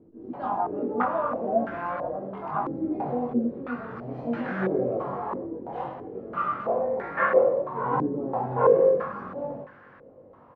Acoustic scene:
crowded indoor